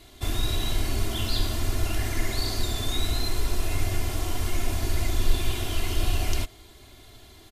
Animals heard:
Blackburnian Warbler, Eastern Wood pewee, Ovenbird, Red-eyed Vireo, Veery